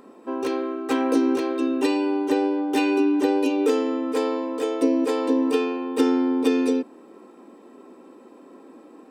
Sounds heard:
plucked string instrument, musical instrument, music